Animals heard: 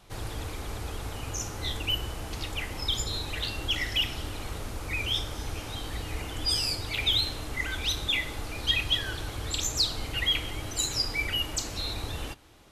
Eastern Towhee, Gray Catbird